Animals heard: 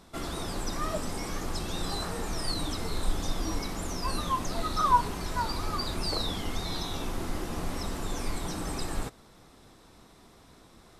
Rufous-collared Sparrow, Yellow-backed Oriole